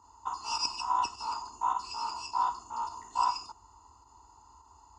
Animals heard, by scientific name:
Dendropsophus minutus, Scinax fuscovarius